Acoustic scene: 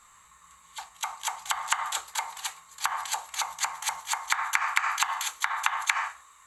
kitchen